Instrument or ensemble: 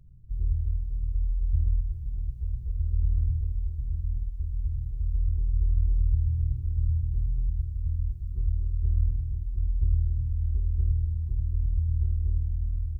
bass drum